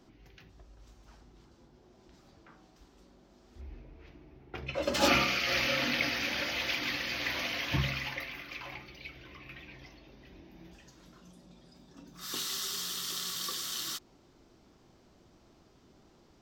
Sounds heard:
running water, toilet flushing